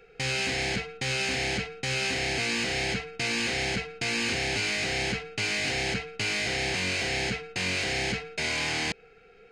Distorted Synth Guitar 1 C 110BPM
Heavy distorted guitar synth chords. Created by adding a Kontakt Guitar Rig plugin to Logic Pro's Classic Electric Piano preset.